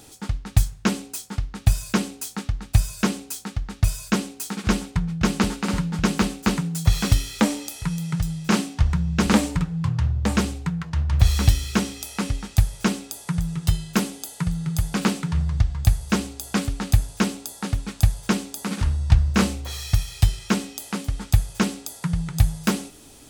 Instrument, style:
drum kit, jazz